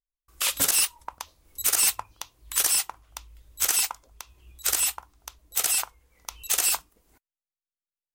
Camera Flash Sound
Camera flash and shutter sound.
flash, camera, Digital, shutter, OWI